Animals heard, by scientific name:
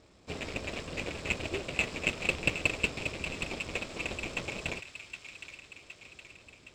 Sphaenorhynchus surdus